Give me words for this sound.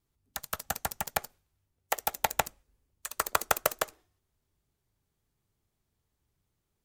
Computer keyboard - Pressing fast and hard
Angry or impatient clicks and presses on keyboard. Recorded with Sennheiser MKE600 boom mic into Zoom H5.
angry, annoyed, button, click, clicks, computer, effect, fast, finger, game, hard, impatient, keyboard, laptop, nervous, press, pressing, sfx, sound, technology, typing, user, waiting, writing